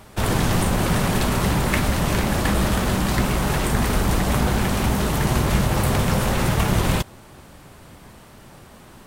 USB mic direct to laptop, some have rain some don't.
field-recording, storm, thunder